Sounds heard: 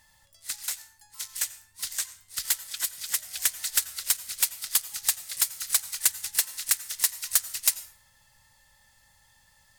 rattle (instrument), percussion, musical instrument, music